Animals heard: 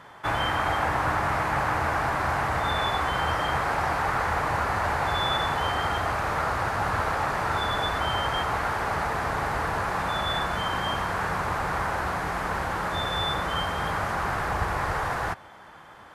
Black-capped Chickadee